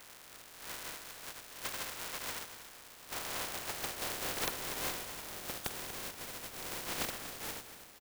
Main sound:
mosquito